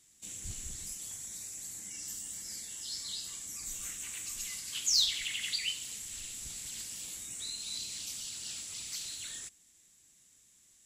Rey Ambiente Isla
Tropical Day Ambiance on an island in the lake of Nicaragua. One very present bird sounds like a "loop" but it is nature as is.
tropical, insects, birds, stereo, ambience, natural